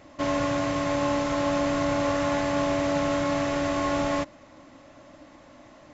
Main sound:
fan